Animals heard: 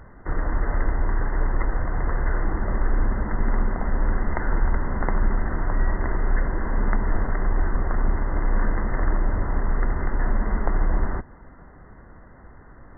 Hermit Thrush, Northern Parula, Ovenbird